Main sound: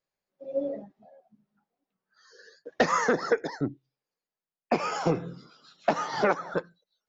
cough